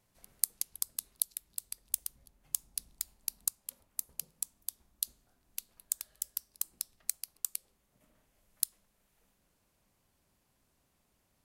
mysound Regenboog Abdillah
Sounds from objects that are beloved to the participant pupils at the Regenboog school, Sint-Jans-Molenbeek in Brussels, Belgium. The source of the sounds has to be guessed.
Belgium, Brussels, Jans, Molenbeek, mySound, Regenboog, Sint